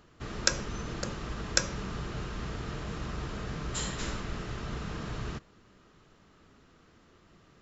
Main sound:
valve